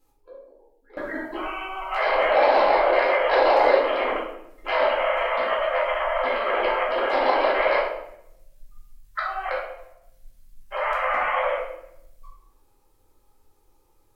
holding multiple buttons on a stereo's tape player.
cassette, distorted, lo-fi, noise, scratch, tape